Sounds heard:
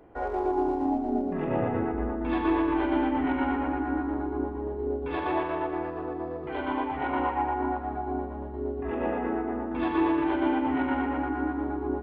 piano, keyboard (musical), musical instrument, music